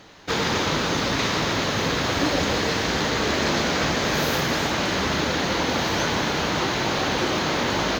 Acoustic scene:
residential area